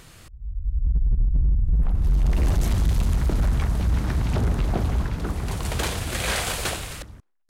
quake and break
an earthquake that ripples through from far away and then makes the roof of a house crack and cave in
Used Audacity to manipulate a couple different sounds to create the rumble of the earthquake. Then I added the cracking noise in the same program from a different effect (wood breaking).
debris, earthquake, roof-cave-in